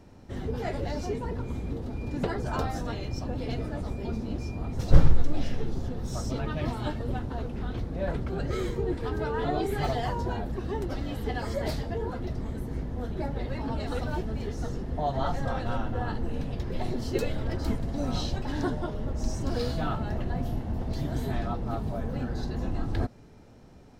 On a train line to Wollongong Station, Illawarra Coast, NSW, Australia, 17 June 2017.
cabin, electric-train, passenger, rail, railway, train, transport, travel